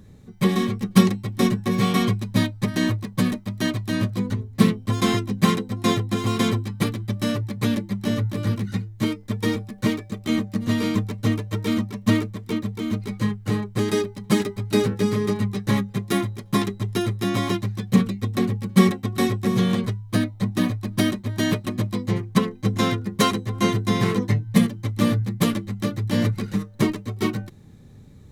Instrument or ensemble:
acoustic guitar